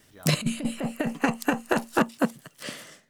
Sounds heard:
giggle, laughter, human voice